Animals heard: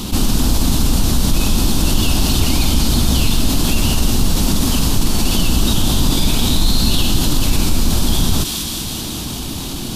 Black-throated Blue Warbler, Red-eyed Vireo, Scarlet Tanager